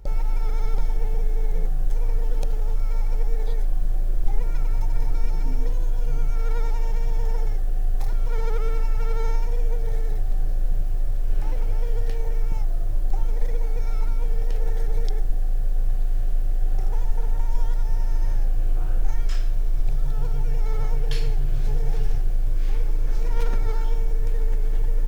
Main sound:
mosquito